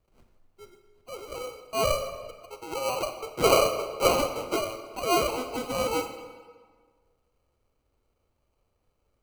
fear crying 3
Woman crying in fear, pain & horror
fear, horror, woman-crying